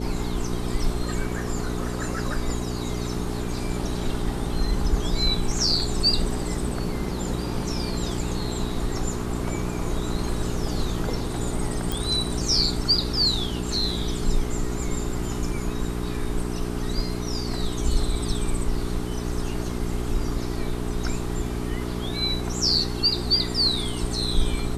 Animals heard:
Rufous-collared Sparrow, Yellow-faced Grassquit